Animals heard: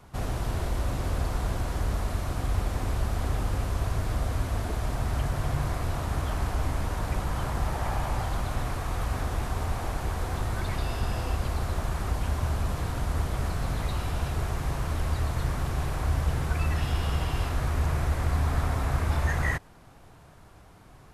Red-winged Blackbird